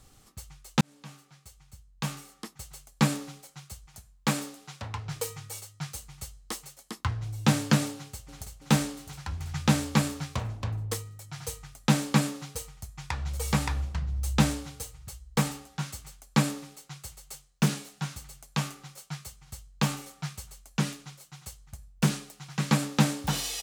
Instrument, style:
drum kit, latin